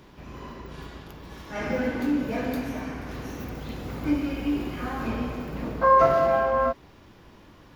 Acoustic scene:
subway station